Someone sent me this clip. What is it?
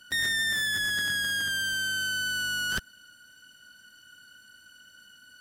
beep 003 falling
From the Mute-Synth-2.
A classic lo-fi bombing sound.
beep, electronic, falling-pitch, lo-fi, Mute-Synth-2, Mute-Synth-II